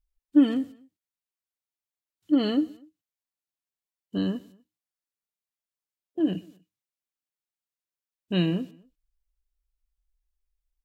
Woman saying hmm a few times as if she is being convinced
think, decide, girl, voice, deciding, hmm, convince, thinking, vocal, woman, female, agree